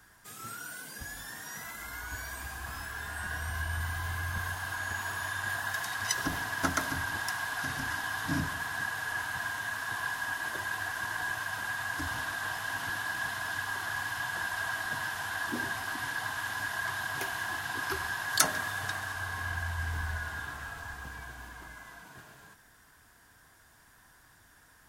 Hitachi DS 5K3000 - 5900rpm - FDB
A Hitachi hard drive manufactured in 2012 close up; spin up, and spin down.
This drive has 3 platters.(hds5c3030ble630)
disk, drive, hard, hdd, machine, motor, rattle